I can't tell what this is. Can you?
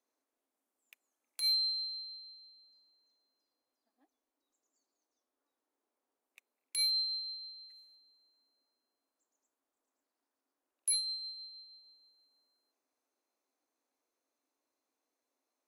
Anika's Bycicle Bell
one, fahrrad, Ping, ring, shots, high, loud, ass, atmosphere, outdoor, shit, klingel